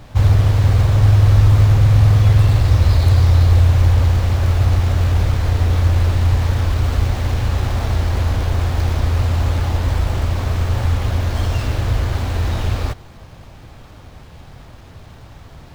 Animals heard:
Common Yellowthroat